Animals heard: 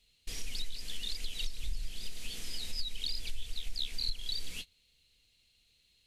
Eurasian Skylark